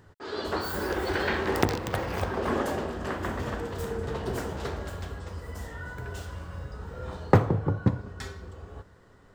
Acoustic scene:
restaurant